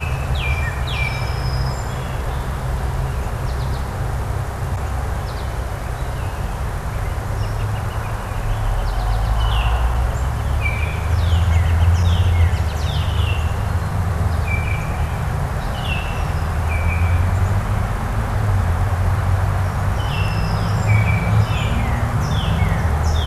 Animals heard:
Baltimore Oriole, Northern Cardinal, Northern Flicker, Song Sparrow